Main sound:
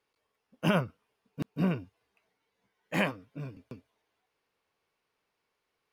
throat clearing